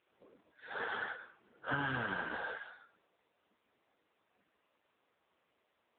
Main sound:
sigh